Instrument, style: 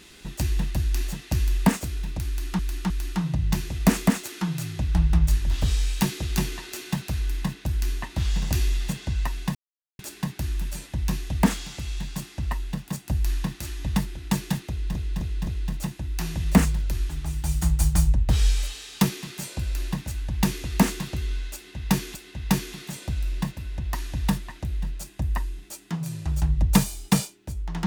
drum kit, neworleans